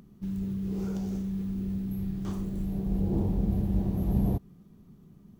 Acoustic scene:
elevator